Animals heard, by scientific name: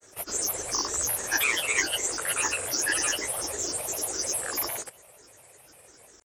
Boana albomarginata, Phyllomedusa distincta